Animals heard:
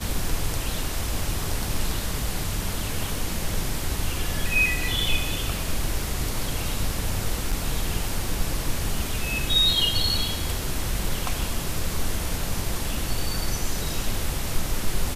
Hermit Thrush